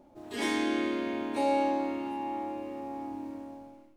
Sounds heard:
harp, musical instrument, music